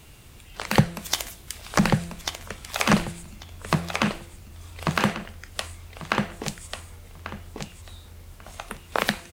Footsteps on the old wooden floor
I never realized how weird my floor sounds until I recorded this.
The shoewear I used was flipflops.
stairs, cracking, walk, footsteps, feet